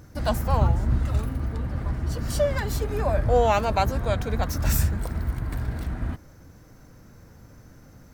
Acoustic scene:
car